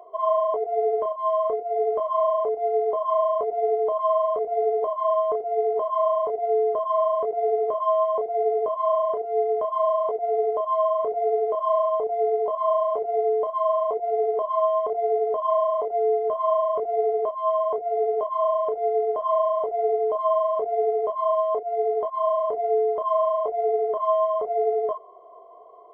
Synth emulated emergency car siren.
ambulance, simulated, emergency, synthesized, siren, alarm